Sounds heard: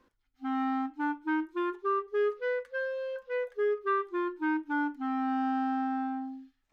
wind instrument and woodwind instrument, musical instrument, music